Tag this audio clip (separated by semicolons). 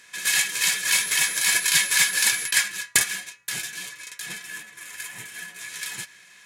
garbage; bottle; plastic; rubbish